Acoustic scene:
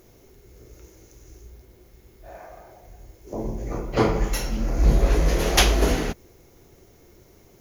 elevator